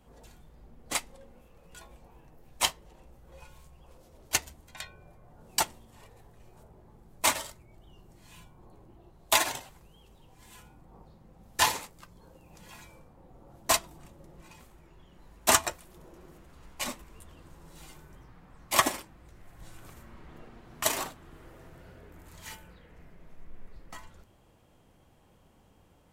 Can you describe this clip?
Dig a hole with a gavel